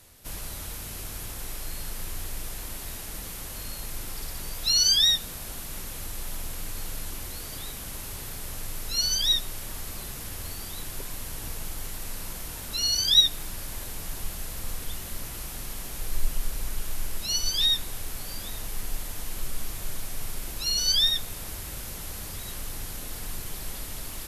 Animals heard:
Hawaii Amakihi